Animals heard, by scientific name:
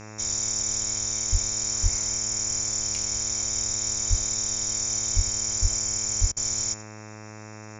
Boana albopunctata, Physalaemus cuvieri